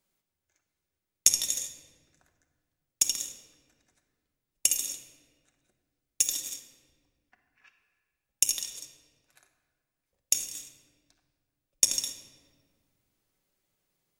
hucha cerdo ceramica monedas- ceramic piggy bank
hucha cerdo ceramica - ceramic piggy bank
cerdo, ceramic, hucha, bank, ceramica, piggy, coins